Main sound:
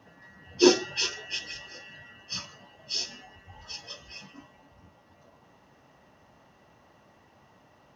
sniff